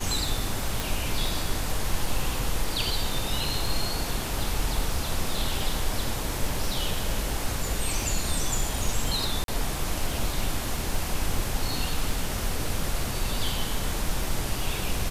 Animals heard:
Black-throated Green Warbler, Blackburnian Warbler, Blue-headed Vireo, Eastern Wood pewee, Ovenbird, Red-eyed Vireo